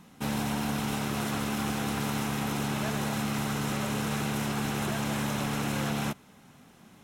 India Backwaters House-Boat 1 (Engine Sound, Waves, Low Voices)
India Backwaters House-Boat no. 1. The outboard engine was always on, so you hear its noise, the waves and low voices
Anchor, Backwaters, Birds, Engine, Field-recording, House-Boat, India, Voices, Water